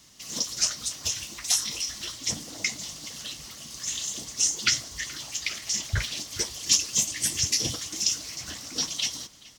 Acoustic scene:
kitchen